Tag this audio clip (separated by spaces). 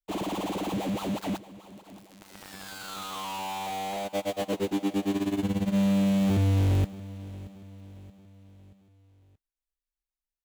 sub Electronic low